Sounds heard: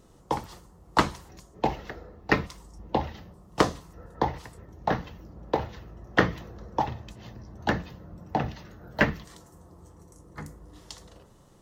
footsteps